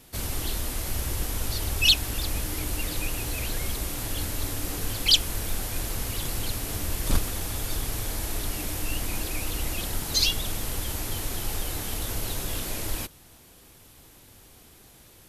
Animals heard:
Chinese Hwamei, Hawaii Amakihi, House Finch